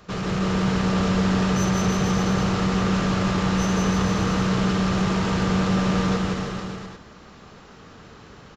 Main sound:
pump